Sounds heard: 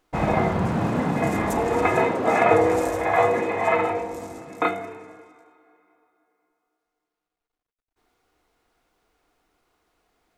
wind